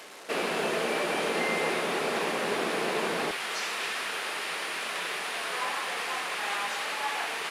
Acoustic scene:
subway station